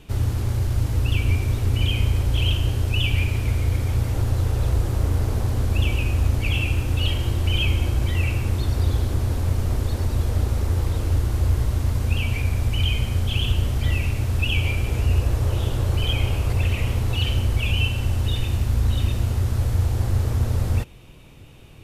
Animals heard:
American Robin